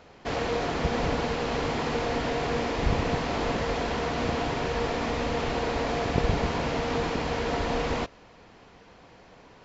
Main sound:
fan